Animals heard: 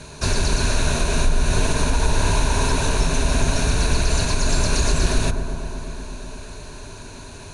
Blackburnian Warbler, Nashville Warbler, Pine Warbler